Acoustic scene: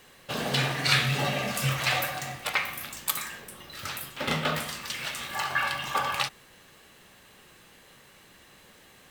restroom